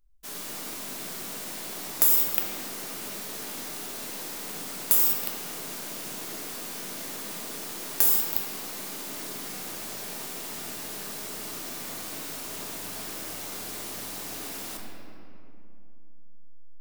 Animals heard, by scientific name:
Isophya modestior